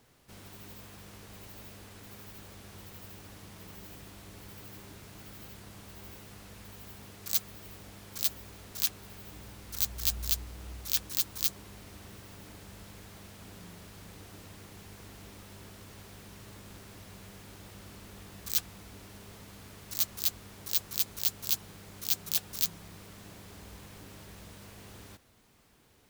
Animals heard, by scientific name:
Tessellana lagrecai